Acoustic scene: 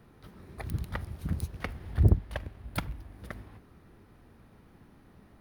residential area